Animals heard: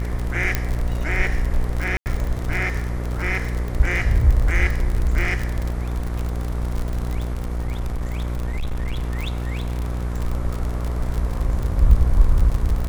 Mallard, Northern Cardinal